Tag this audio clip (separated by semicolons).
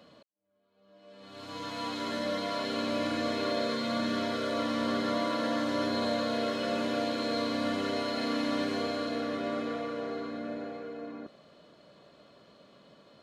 ambience; morphing; 130; atmosphere; long; liquid; melodic; pad; effects; wide; expansive; house; reverb; dreamy; 130-bpm; luscious; soundscape; evolving; progressive